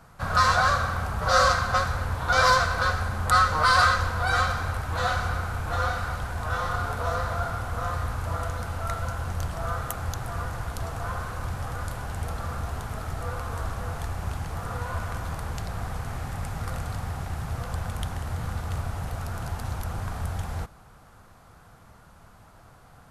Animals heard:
Canada Goose